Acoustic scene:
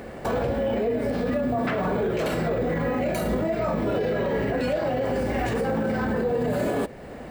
cafe